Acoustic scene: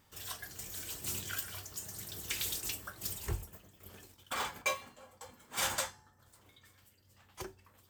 kitchen